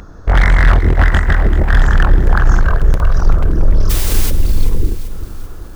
sawtooth-pitch-slide-and-wah-wah-b1-b0
Sound effect or weird sub bass wobble down loop. 4 bars in length at 140 bpm
I used audacity to generate two sawtooth tones with the very low frequency of 30.87 or note B (b0) On one I applied a sliding pitch shift down a full octave which creates a nice wobble down effect, then applied a wah-wah.
bass, down, dub, loop, power, power-down, sawtooth, sci-fi, sub, tech, wah-wah